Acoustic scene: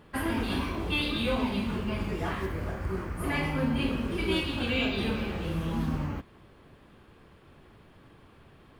subway station